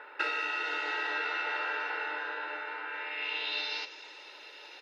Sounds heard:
crash cymbal, cymbal, percussion, musical instrument, music